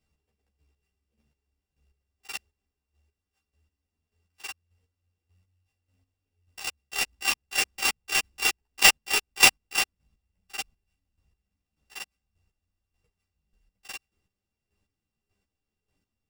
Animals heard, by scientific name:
Pholidoptera fallax